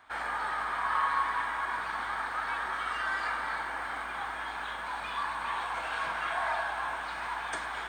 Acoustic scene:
residential area